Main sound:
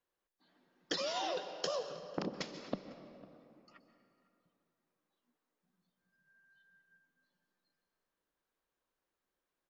cough